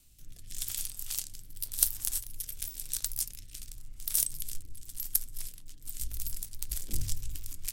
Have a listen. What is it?
microfone condensador, cardióide/ fonte do som: pessoa mexendo o braço com pulseiras.